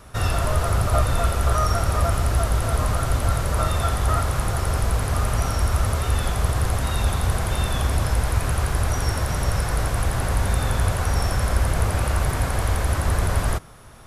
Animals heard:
Blue Jay, Canada Goose, Red-winged Blackbird